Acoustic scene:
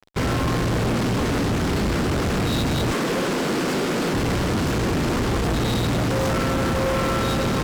subway